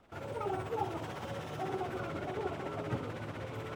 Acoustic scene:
street